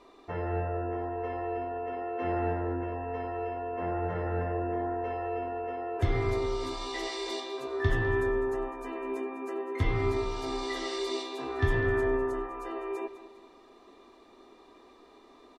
Piano Loop good for any back drop